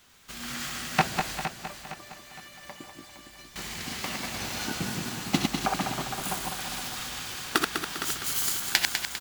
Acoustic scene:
kitchen